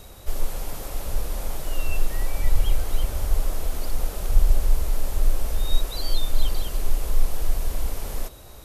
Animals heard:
Dusky Flycatcher, Hermit Thrush